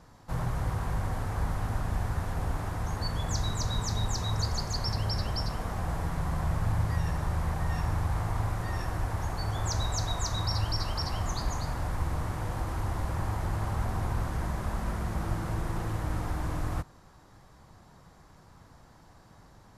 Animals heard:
American Goldfinch, Blue Jay